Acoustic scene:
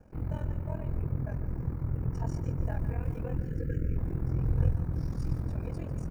car